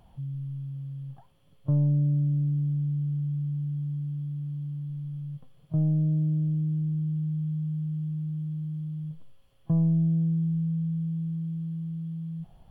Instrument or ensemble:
electric guitar